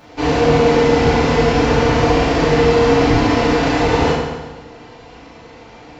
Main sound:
fan